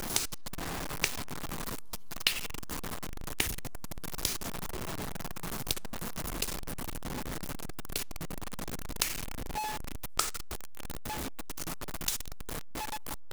Foley used as sound effects for my audio drama, The Saga of the European King. Enjoy and credit to Tom McNally.
This is a succession of sounds of me snapping raw carrots by hand. They make a sickening crunching sound that can be useful for SFX of breakages and gore. The track needs some cleaning up as some traffic sounds are audible in the background.